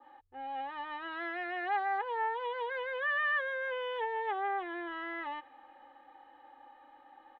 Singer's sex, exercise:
female, scales